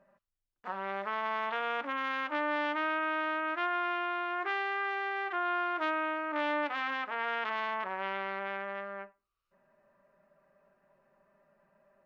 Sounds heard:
trumpet, brass instrument, musical instrument, music